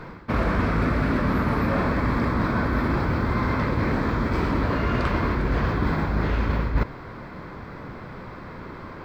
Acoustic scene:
residential area